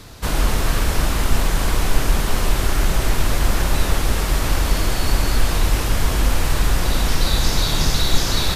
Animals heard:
Black-throated Green Warbler, Ovenbird, Yellow-bellied Sapsucker